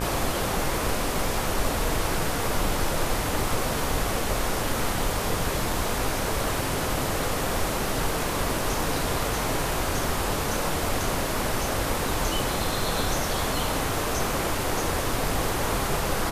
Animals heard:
Fox Sparrow, MacGillivray's Warbler